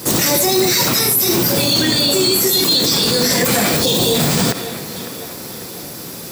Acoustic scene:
crowded indoor